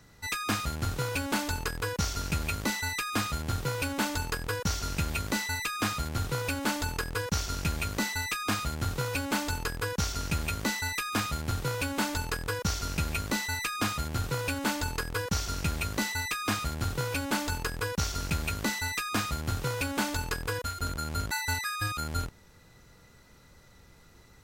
8bit drum
Used ableton to pay homage to the gameboy and made some 8 bit songs.
fun, game-music, decimated, retro, cartoon, mix, chiptune, chiptunes, 8-bit, chip, video-game, 8bit, vgm, arcade